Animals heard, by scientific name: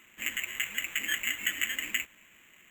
Boana bischoffi, Leptodactylus latrans, Sphaenorhynchus surdus